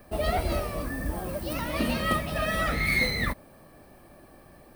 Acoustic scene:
park